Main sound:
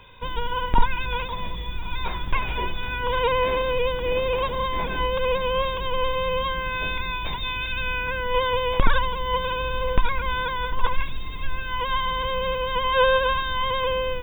mosquito